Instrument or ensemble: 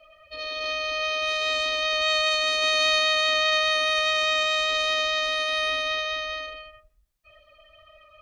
violin